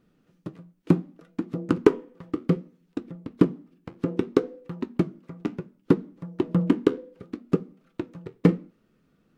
A small section of bongo playing, recorded in studio.